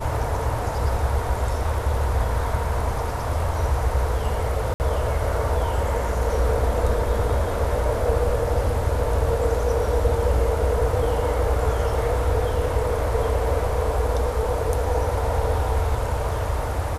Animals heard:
Black-capped Chickadee, Northern Cardinal